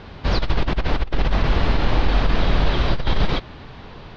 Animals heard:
Chestnut-sided Warbler, Ovenbird